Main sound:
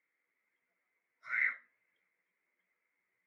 throat clearing